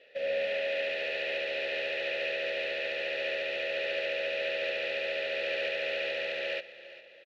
CONTACT MIC BOILING SAUCE 01
Contact mic placed on a pot full of boiling tomato sauce.
contact, liquid, sauce